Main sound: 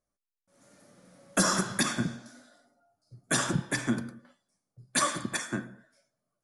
cough